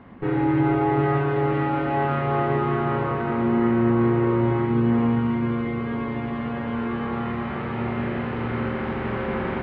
archi soundscape space2
Instances of Surge (synth), Rayspace (reverb), and Dronebox (Resonant delay)
Sounds good for scary scenes in outer-space.
space, ambient, ambiant, evil, soundscape, outer-space, ambience